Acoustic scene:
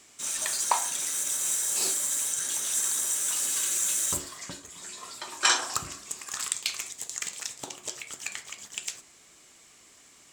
restroom